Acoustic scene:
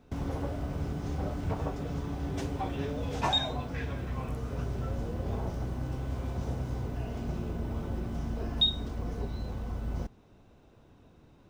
bus